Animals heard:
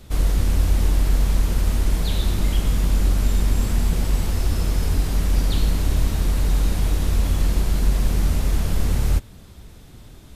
Black-throated Green Warbler, Blue-headed Vireo, Golden-crowned Kinglet, Winter Wren